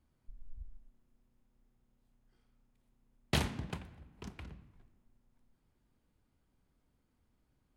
Single Thrown chair falls and hits the ground.